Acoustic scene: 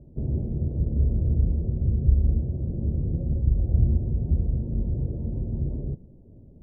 car